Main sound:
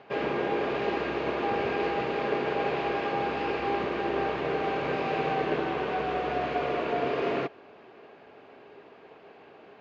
fan